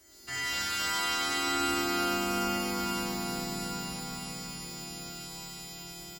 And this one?
catapult for small things
recordings of a grand piano, undergoing abuse with dry ice on the strings
abuse, dry, ice, piano, scratch, screech, torture